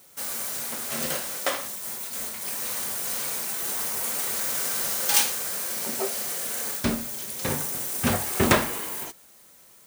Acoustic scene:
kitchen